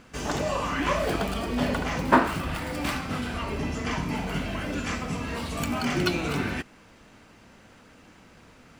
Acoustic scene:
restaurant